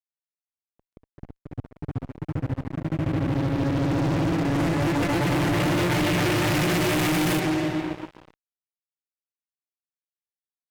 a weird uplifter i made with fruity granulizer.
i took this from my deleted sample pack called musicom's samplebox vol. 1 OK.
transmission, uplifter, weird, riser, fx